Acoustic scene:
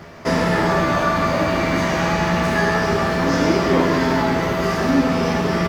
cafe